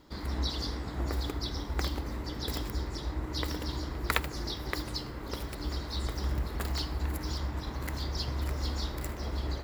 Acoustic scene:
park